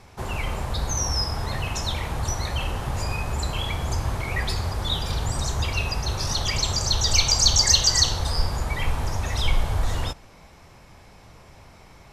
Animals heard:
Gray Catbird, Ovenbird